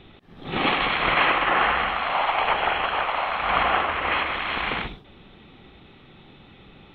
Alien Beast Monster Growling
alien, beast, big, eating, growl, growling, monster, scary, unknown